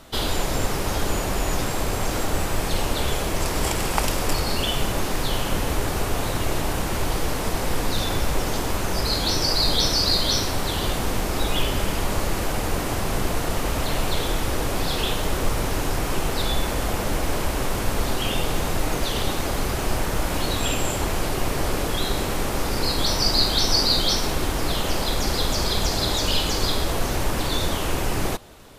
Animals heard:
Blue-headed Vireo, Brown Creeper, Common Yellowthroat, Golden-crowned Kinglet, Ovenbird, Red-eyed Vireo